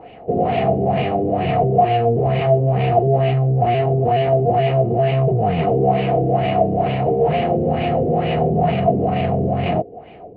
Heavy Guitar Theme
A heavy guitar rock jamming music theme. Maybe someone can find creative use for it?
amplifier, distortion, electric, guitar, hard, heavy, jam, melody, metal, music, overdrive, pedal, rock, song, stoner, theme